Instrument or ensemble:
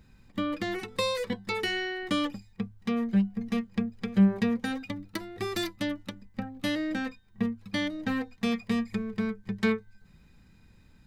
acoustic guitar